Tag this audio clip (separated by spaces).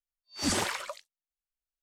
Dagger Magic Spell Swing Swish Sword Water Wizard